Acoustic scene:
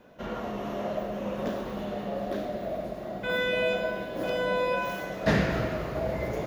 subway station